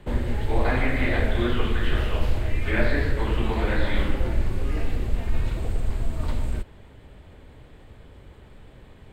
LAX Airport
Recorded December 2006 in Los Angeles Airport LAX
atmosphere, airport, announcement, ambience, field-recording, los-angeles